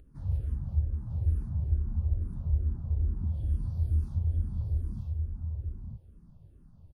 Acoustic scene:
car